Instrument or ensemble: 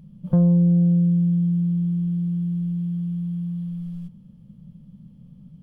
electric guitar